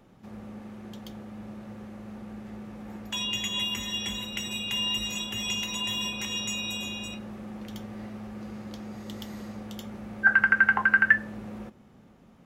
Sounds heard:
bell ringing, phone ringing